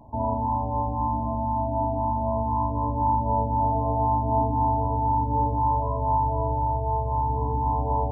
This sample is part of the "SineDrones" sample pack. 2 minutes of pure ambient sine wave. Weird melodies plus a low drone.